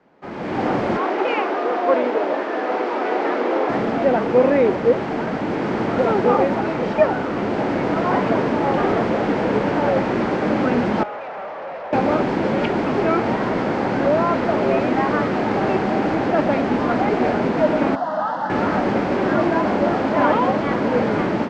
130717 Krka SwimmingHole R 4824
Surround recording of the waterfalls in Krka/Croatia. Close-range recording of a swimming hole at the bottom of the falls, teeming with bathers from all sorts of (mostly slavic) countries. It is high summer, crickets are chirping audibly. A small brook flowing to the falls from right to left can be heard directly in front.
Recorded with a Zoom H2.
This file contains the rear channels, recorded with a dispersion of 120°
close, water